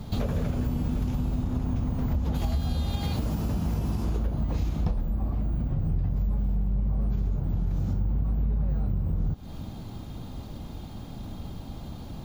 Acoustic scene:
bus